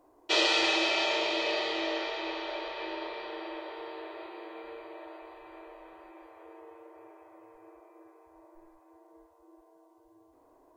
One-shot from Versilian Studios Chamber Orchestra 2: Community Edition sampling project.
Instrument: Percussion
Note: D#3
Midi note: 51
Midi velocity (center): 3197
Room type: Large Auditorium
Microphone: 2x Rode NT1-A spaced pair, AT Pro 37's overhead, sE2200aII close
Performer: Justin B. Belanger
midi-note-51, dsharp3